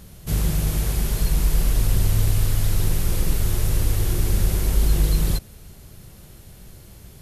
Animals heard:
Hawaii Amakihi